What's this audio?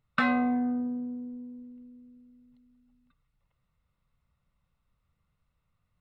Tones from a small electric kalimba (thumb-piano) played with healthy distortion through a miniature amplifier.
amp, bleep, blip, bloop, contact-mic, electric, kalimba, mbira, piezo, thumb-piano, tines, tone